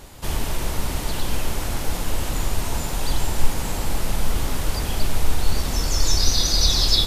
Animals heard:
Blackburnian Warbler, Chestnut-sided Warbler, Ovenbird, Red-eyed Vireo